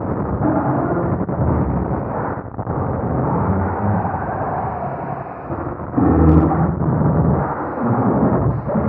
Monster belches + watery belches
Noises I made with my mouth into a Superflux PRO-268A and then heavily processed using compression, multitracking and messing around with formants and pitch.
A collection of belches and burps, with some rather disgusting watery belches at the end.
At some point in the future I'll cut these files up into smaller pieces and remove irrelevant parts.